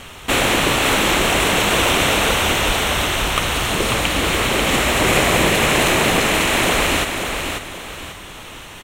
Waves, shore, surf
Binaural recording of the surf at Vlissingen, nightfall. Recorded with Roland Roland CS-10EM going into a Sony ICD SX-2000.
wave, surf, ocean, coast, shore, beach, sand, water, coastal, sea, seaside, waves